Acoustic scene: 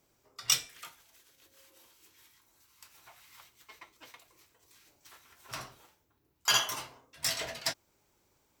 kitchen